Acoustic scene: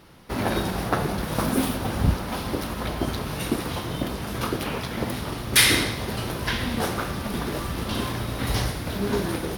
subway station